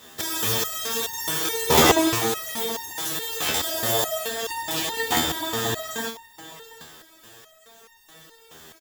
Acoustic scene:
kitchen